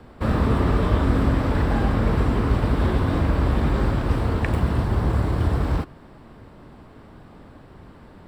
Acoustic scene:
residential area